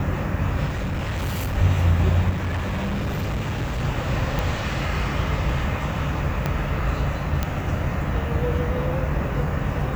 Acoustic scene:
residential area